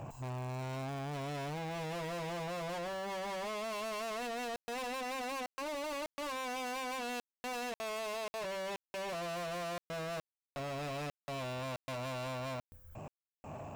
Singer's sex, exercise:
male, scales